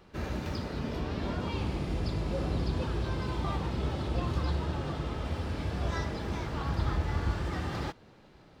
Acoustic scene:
residential area